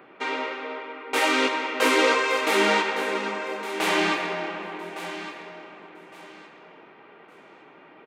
brass loop
a short loop with reverb